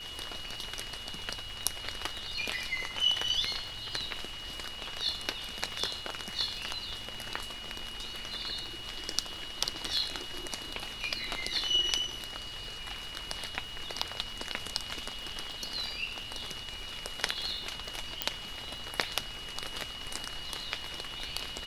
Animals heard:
Hawaii Akepa, Iiwi